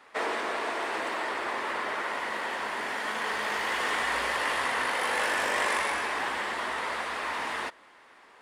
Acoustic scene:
street